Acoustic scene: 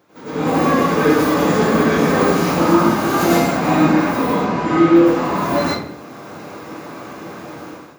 crowded indoor